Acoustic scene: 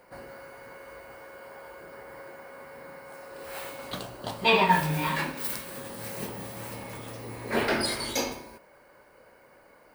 elevator